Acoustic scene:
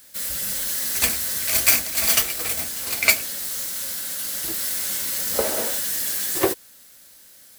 kitchen